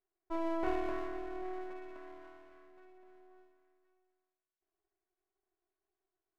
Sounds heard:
piano, keyboard (musical), musical instrument, music